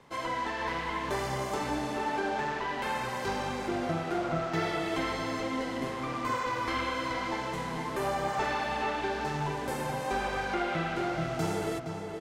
Short intro loop i made for my new song.
140, bmp, intro, loop, techno, trance